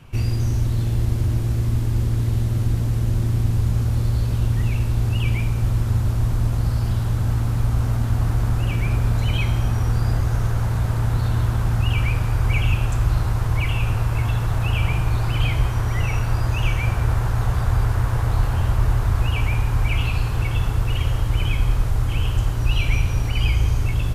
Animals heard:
American Robin, Black-throated Green Warbler, Red-eyed Vireo